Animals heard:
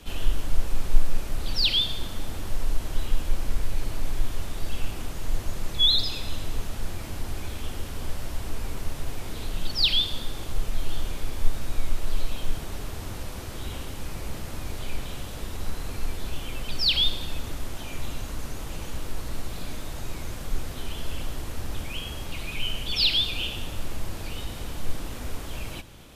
Black-and-white Warbler, Blue-headed Vireo, Eastern Wood pewee, Scarlet Tanager